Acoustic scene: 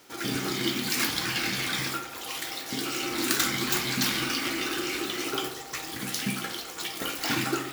restroom